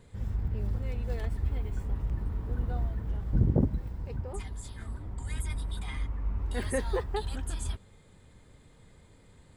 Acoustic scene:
car